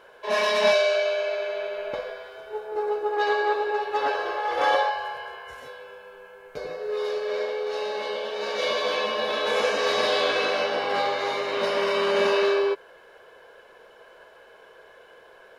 UFIP Ritmo Bounce Ride Medium 18 Inch Cymbal (Vintage Italian Rotocasted)
Vintage cymbal, probably from the 70s, made by Italian "Ear Crafted - Hand Made" company UFIP. I'm demo playing it, mono recorded in a dry room (Q-Factory rehearsal space in Amsterdam) with Shure SM58 going into MOTU Ultralite MK3. Some limiting.
rhythm, drums, drum, cymbal, crash, rhythmic, handmade, cymbals, UFIP, swing